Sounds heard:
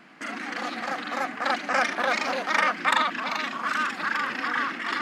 gull and seagull, bird, wild animals, animal